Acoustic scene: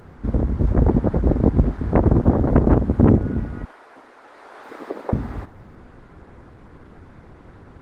street